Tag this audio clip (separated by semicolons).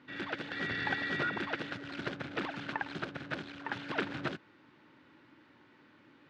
digital; glitch; random